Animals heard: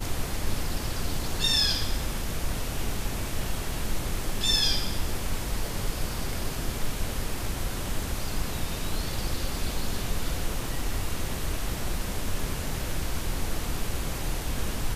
Blue Jay, Chestnut-sided Warbler, Eastern Wood pewee, Ovenbird